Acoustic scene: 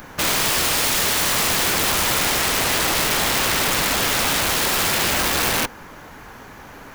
street